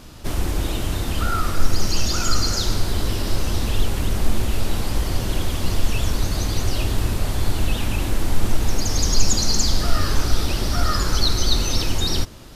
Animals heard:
American Crow, Chestnut-sided Warbler, Indigo Bunting, Pine Warbler, Red-eyed Vireo